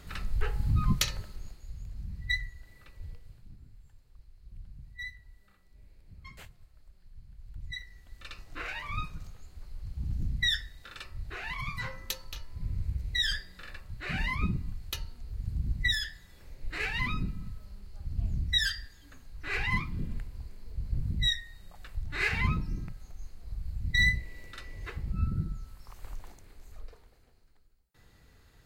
Binaural field-recording of myself swinging in one of those typical iron-made swings built in the eighties.
metal, swing, field-recording, binaural, oxide, columpio, torras, iron